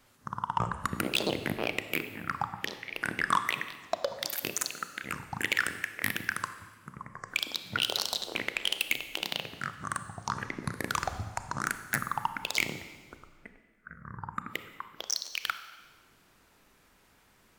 kindersurprise frequency
This is the same sample as 'kindersurprise', but the playback frequency was changed during playback to give this strange effect.
effect, experimental